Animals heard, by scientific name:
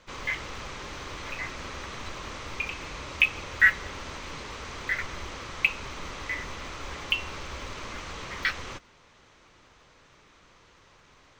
Boana bischoffi, Sphaenorhynchus surdus